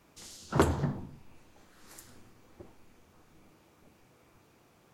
Sound of a heavy glass and metal door opening and closing at a regular speed. Some creaking.